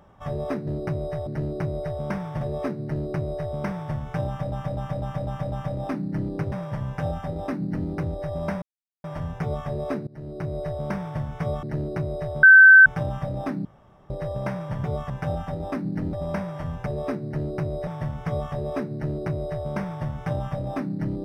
8 bit game loop 008 simple mix 1 long 120 bpm
120, 8, 8-bit, 8bit, 8-bits, bass, beat, bit, bpm, drum, electro, electronic, free, game, gameboy, gameloop, gamemusic, loop, loops, mario, music, nintendo, sega, synth